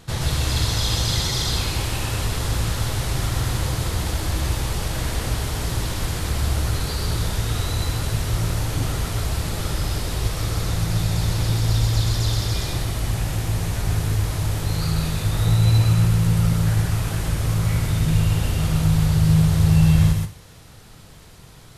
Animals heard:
American Crow, Eastern Wood-Pewee, Ovenbird, Red-winged Blackbird, Wood Thrush